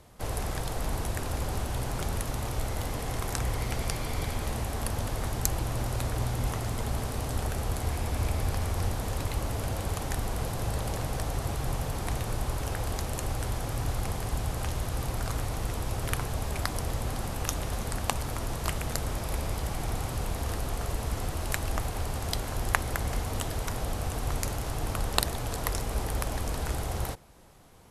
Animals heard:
American Robin